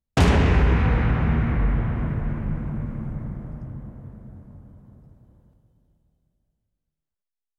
IMPACT DOWNER
sweep, epic, cinematic, climax, trailer, downer, transition, down, impact